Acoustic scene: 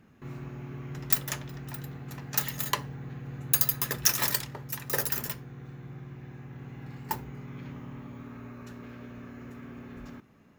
kitchen